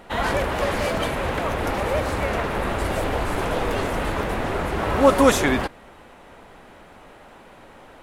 I made this recording of ambient backgroud noise directly beneath the Eiffel Tower. The shape of the Eiffel Tower creates a unique acoustic environment in the vicinity of the tower, especially beneath it. You can hear a much higher level of background noise than you would hear in an open area, and the noise is unusual.
The tower is made of thin pieces of iron arranged into a complex and very large lattice, which reflects and slices and dices sound in a unique way. Thus you have a high level of very even and unidentifiable background noise as noises from the ground and the platform get bounced around and distorted by the structure of the tower.
This recording was made from the ground, with microphones pointed straight upwards about 2 meters off the ground. Noises from the ground travel upwards and bounce around the inside of the tower, then drift back down. There are noises in the tower itself as well, such as elevator motors and people on the platforms.
field-recording, eiffel, paris, eiffel-tower, france, ambiance, background